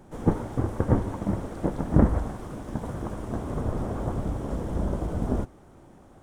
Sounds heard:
thunder, rain, water, thunderstorm